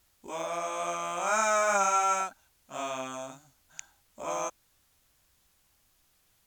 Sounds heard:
human voice